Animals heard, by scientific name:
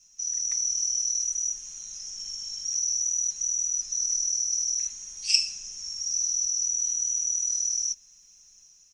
Dendropsophus minutus